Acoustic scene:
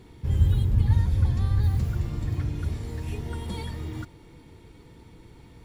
car